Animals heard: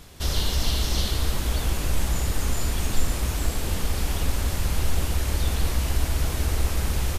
Blackburnian Warbler, Ovenbird, Red-eyed Vireo